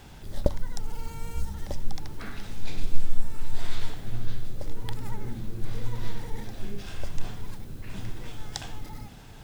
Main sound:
mosquito